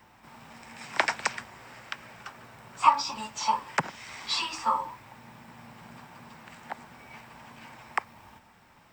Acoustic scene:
elevator